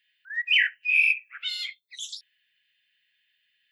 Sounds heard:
bird, wild animals, animal